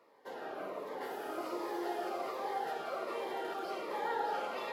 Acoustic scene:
crowded indoor